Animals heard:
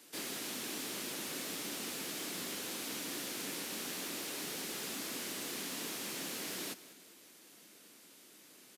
Black-throated Green Warbler